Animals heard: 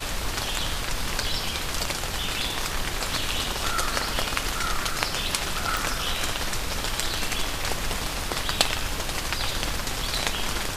American Crow, Red-eyed Vireo